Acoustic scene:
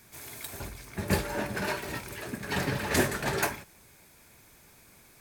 kitchen